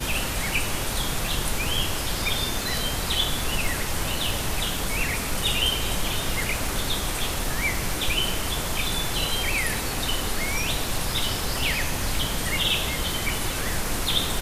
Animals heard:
Black-headed Grosbeak, MacGillivray's Warbler